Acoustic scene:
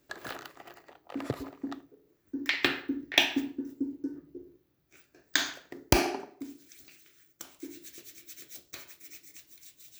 restroom